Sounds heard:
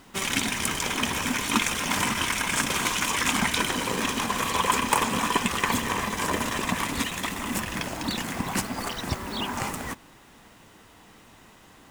livestock and farm animals and working animals, animal